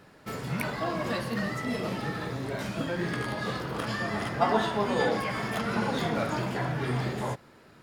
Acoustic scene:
crowded indoor